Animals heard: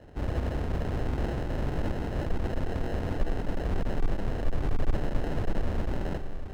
Erckel's Francolin, Hawaii Amakihi